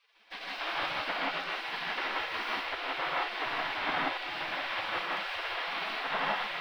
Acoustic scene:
residential area